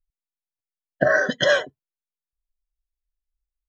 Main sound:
sigh